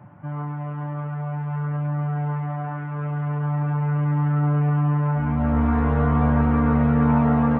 hiss and boo
Ambient pad for a musical soundscape for a production of Antigone
ambient, dark, deep, drone, musical, pad, soundscape